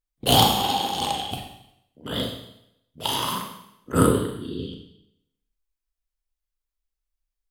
zombie groans
the sounds of a zombie-like monster growling/groaning